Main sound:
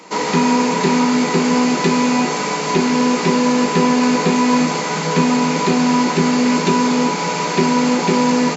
slide rail